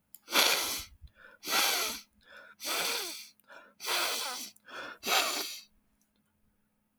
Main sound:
sniff